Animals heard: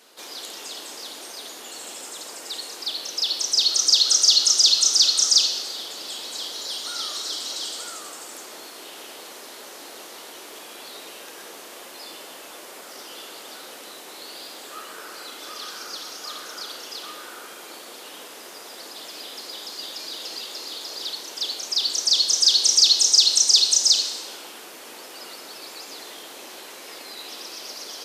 American Crow, Black-throated Blue Warbler, Chestnut-sided Warbler, Ovenbird, Red-eyed Vireo, Tennessee Warbler